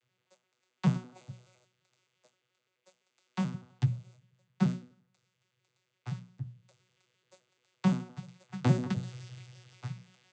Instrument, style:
drum kit, rock